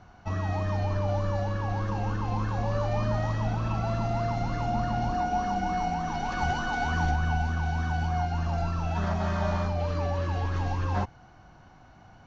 Firetruck engine and siren
Real engine sound from inside firetruck while responding to emergency call.